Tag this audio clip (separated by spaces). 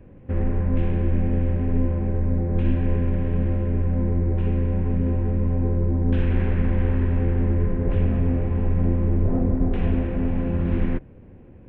dream space digital divine synth sweet reaktor organ ambient evolving granular freaky drone artificial horror dreamy multisample electronic pad soundscape smooth experimental